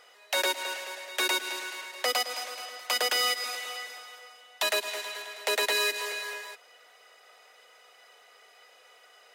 140 BPM Stutter Chords
Trance, EDM, Chords, Electric, Sample, Dance